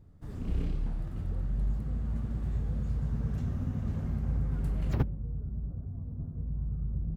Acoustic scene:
bus